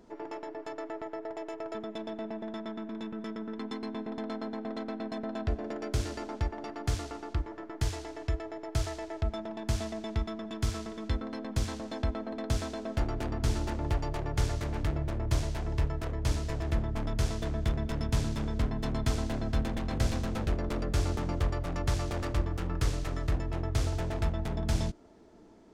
Synthwave / Cyberpunk Loop Created Using Ableton 10
March 2020
beat, digital, drum, electronic, experimental, groove, loop, noise, outrun, processed, retro, vst